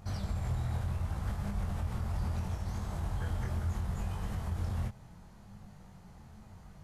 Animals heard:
Common Yellowthroat